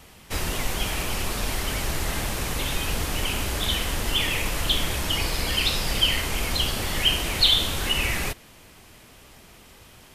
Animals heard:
American Robin